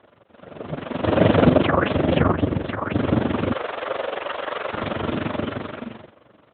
BRUYAS Charlotte Rainy
I recorded the rain falling. Then, I added an opening and closing background to make the sound more aesthetic. From the first second, I added a wahwah effect to give originality to this sound.